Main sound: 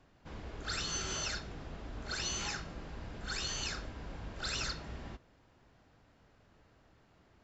slide rail